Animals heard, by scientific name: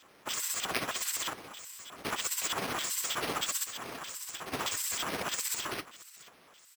Tettigonia cantans